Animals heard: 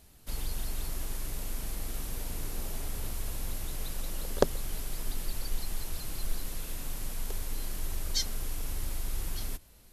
Hawaii Amakihi